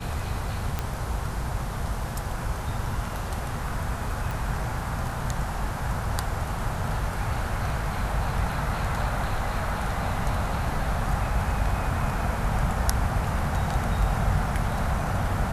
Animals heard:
Song Sparrow, Tufted Titmouse